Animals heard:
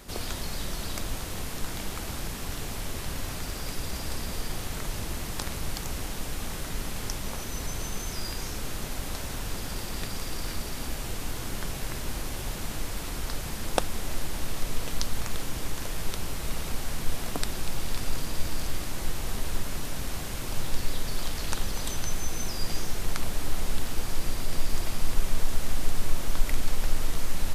Black-throated Green Warbler, Dark-eyed Junco, Ovenbird